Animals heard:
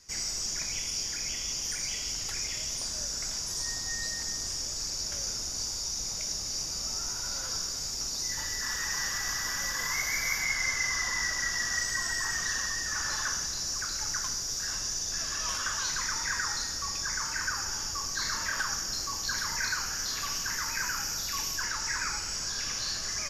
Buff-breasted Wren, Cinereous Tinamou, Mealy Parrot, Pale-vented Pigeon, Rufous-fronted Antthrush, Thrush-like Wren